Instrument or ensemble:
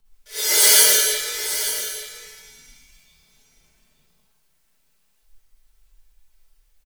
hi-hat cymbal